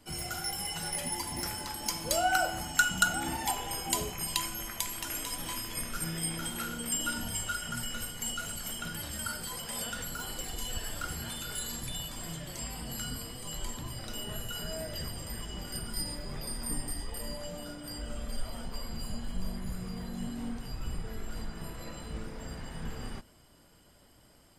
This is a part of a set of 17 recordings that document SoundWalk 2007, an Audio Art Installation in Long Beach, California. Part of the beauty of the SoundWalk was how the sounds from the pieces merged with the sounds of the city: chatter, traffic, etc. This section of the recording features pieces by: Fluorescent Grey; Midnight Gardeners; Mannlicher Carcano; Miha Ciglar; Daniel Corral; Robert Strong; Bicycle Bell Ensemble
california, long-beach, sound-art, sound-installation, soundwalk-2007